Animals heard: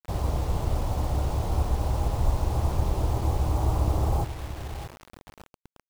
Common Yellowthroat